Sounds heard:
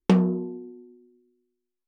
snare drum, drum, percussion, musical instrument, music